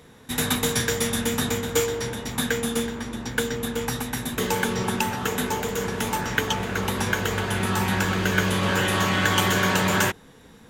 Street action - dark thriller movie drone background
Street, creepy, cinematic, terror, rythm, film, music, drama, action, drone, drum, dramatic, thriller, background, dark, suspense, movie, thrill, scary